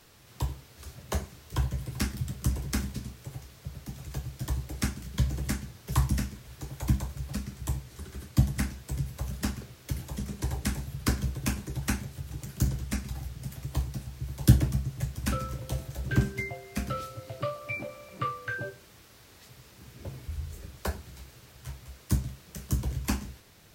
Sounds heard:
keyboard typing, phone ringing